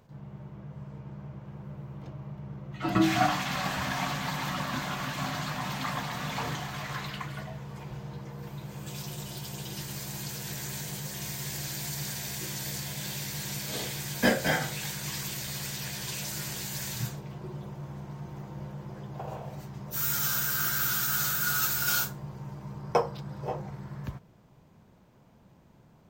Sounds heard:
running water, toilet flushing